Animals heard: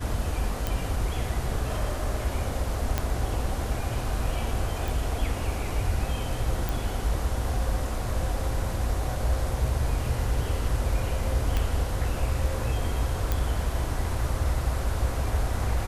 American Robin